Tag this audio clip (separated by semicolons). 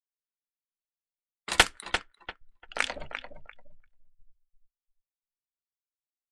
hit; throw; garbage; opening; break; bin; bottle; coke; steel; cans; smash; metal; container; noise; rubbish; crash; industrial; tin; toss; can; water; pail; field-recording; trash; empty